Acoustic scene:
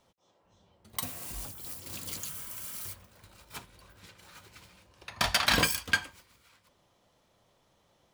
kitchen